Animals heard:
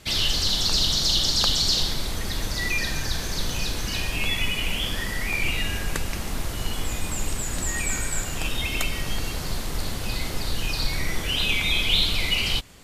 Black-and-white Warbler, Black-throated Green Warbler, Ovenbird, Rose-breasted Grosbeak, Scarlet Tanager, Wood Thrush